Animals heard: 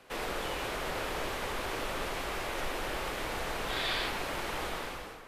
American Robin, Steller's Jay